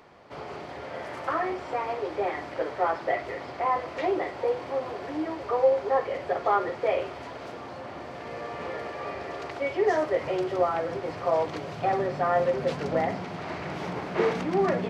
Kiosk at an amusement park in San Francisco 2009 (SF Ca. USA.)
field-recording, fair, san-francisco, rides, park, fun, california-history, san-francisco-bay, carnival, pier-39, history, amusement, purist